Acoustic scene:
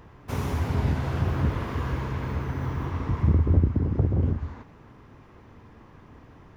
street